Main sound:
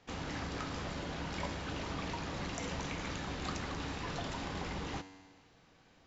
pump